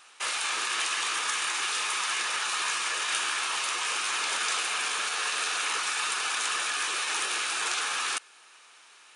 COLIN Nina 2014 2015 raining
I recorded this sound of 00:08 seconds with my camera. I took the sound of the rain from outside. I separated the sound from the video. After that, I copied the sound two times, then I put one on the right channel and the other on the left channel. And I mixed it together.
I used different effects to make the sound intense:
Noise reduction
Tempo: -10
Adjustable fade : linear out
Reflection
Normalize
//Typologie de Schaeffer:
X- Continu complexe & V’ Impulsion variée
//Morphologie de Schaeffer:
Masse: son cannelé
Timbre harmonique: éclatant
Grain: de frottement - rugueux
Allure: absence de vibrato
Dynamique: attaque abrupte
Profil mélodique:variation serpentine
Variation serpentine
Calibre: presence de filtrage